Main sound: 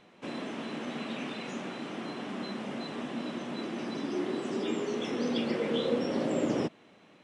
wind